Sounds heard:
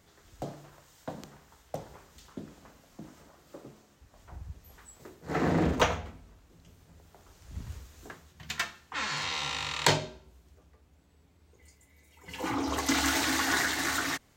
door open close, footsteps, toilet flushing